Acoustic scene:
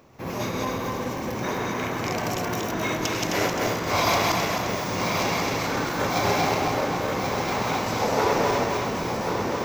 cafe